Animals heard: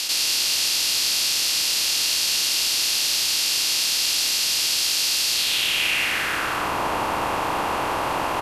Red-billed Leiothrix